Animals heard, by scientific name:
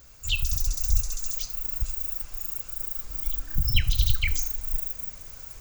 Bicolorana bicolor